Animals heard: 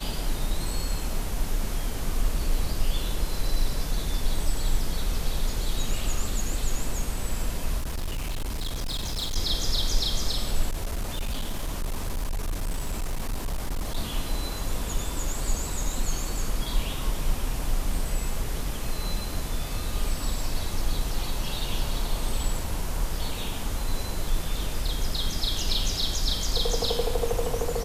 Black-and-white Warbler, Black-capped Chickadee, Black-throated Blue Warbler, Eastern Wood pewee, Ovenbird, Pileated Woodpecker, Red-breasted Nuthatch, Red-eyed Vireo, Unknown